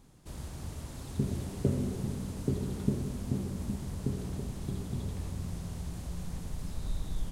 warta ambience1 300511
30.05.2011: about 19.30. Chwialkowskiego street. the general ambience: the swoosh of leaves, Warta football team supporters drumming, some birds. Poznan in Poland
birds, drum, drumming, fans, field-recording, leaves, poland, poznan, sport-club, wind